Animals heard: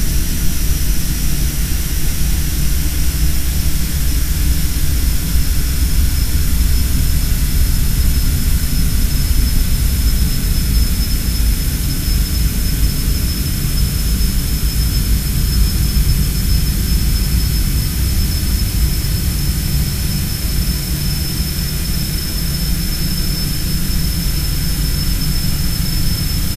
Black-throated Green Warbler, Blackburnian Warbler, Red Squirrel